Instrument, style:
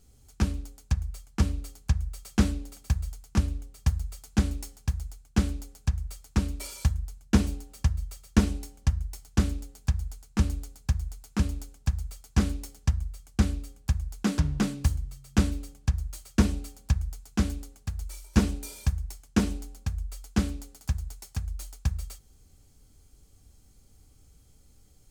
drum kit, dance